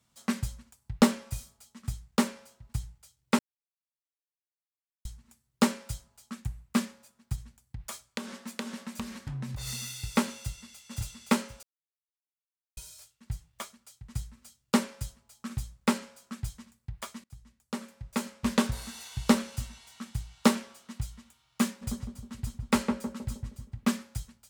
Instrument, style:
drum kit, rock